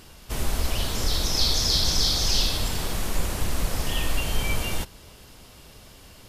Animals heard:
Hermit Thrush, Ovenbird, Red-eyed Vireo